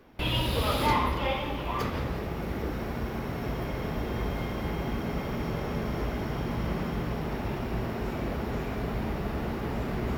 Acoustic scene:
subway station